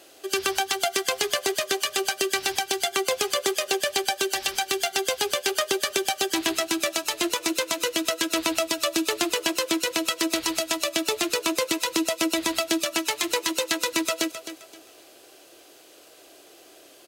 80s Movie Arp 001 (C - 120)
80s Suspense Horror Movie Arp. Key: C - BPM: 120